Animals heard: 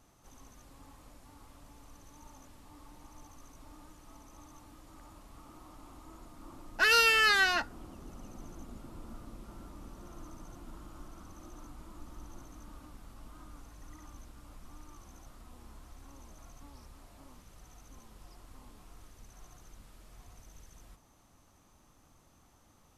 Egyptian Goose, Hadada Ibis